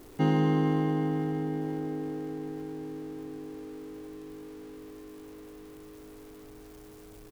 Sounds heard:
strum, guitar, plucked string instrument, musical instrument, music